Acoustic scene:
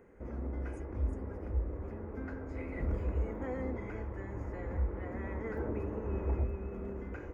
car